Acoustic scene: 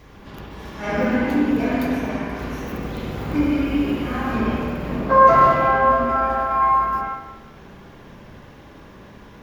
subway station